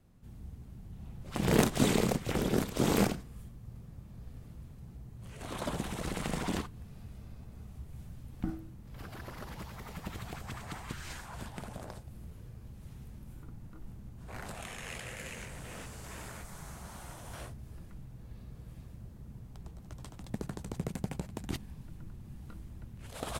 Rubbing hand on a cloth divider